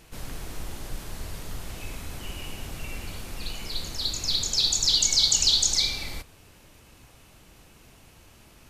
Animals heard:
American Robin, Ovenbird, Rose-breasted Grosbeak